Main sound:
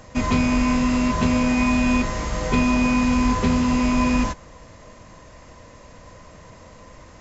slide rail